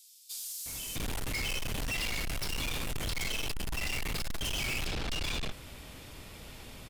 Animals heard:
American Robin, Red-eyed Vireo